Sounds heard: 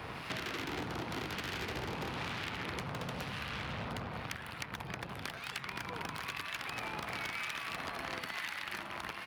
crowd, fireworks, human group actions, explosion